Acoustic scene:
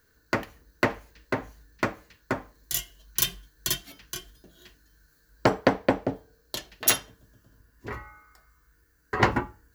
kitchen